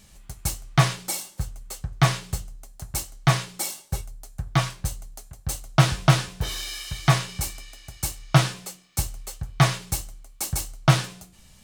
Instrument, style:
drum kit, rock